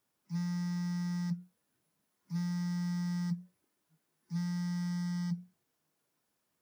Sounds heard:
telephone, alarm